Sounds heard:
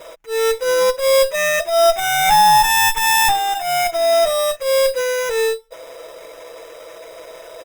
wind instrument and woodwind instrument, musical instrument, music